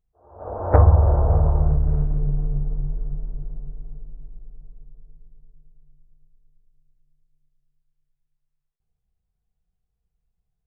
Gritty lo-fi explosion
Explosion sounding pretty lo-fi after being pitched down.
bass, boom, explosion, gritty, noise, processed, rumble, sound-fx